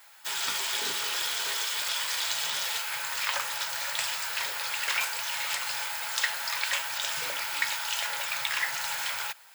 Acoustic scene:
restroom